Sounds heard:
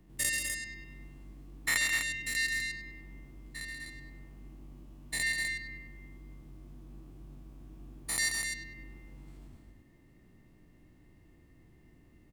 tap